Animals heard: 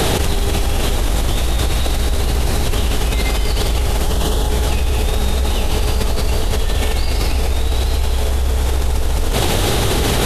American Robin, Eastern Wood-Pewee, Wood Thrush